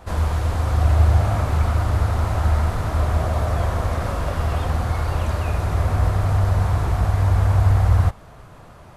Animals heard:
Baltimore Oriole